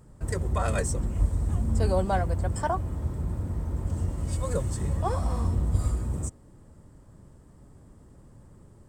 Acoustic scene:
car